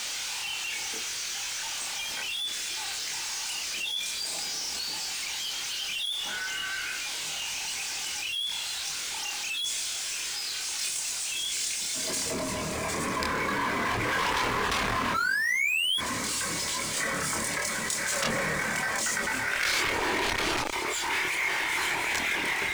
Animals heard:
White-browed Robin-Chat